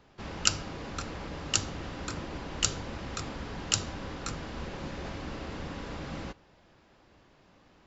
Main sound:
valve